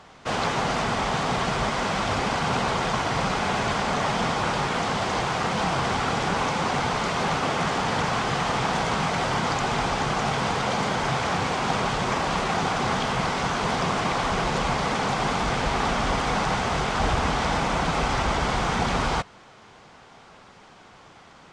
Recording of a fast flowing river.